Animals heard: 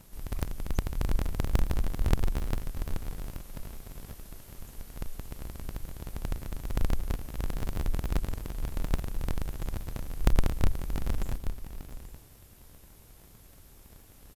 White-crowned Sparrow